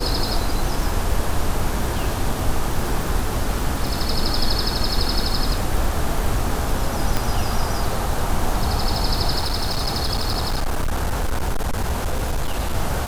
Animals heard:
Blue-headed Vireo, Dark-eyed Junco, Yellow-rumped Warbler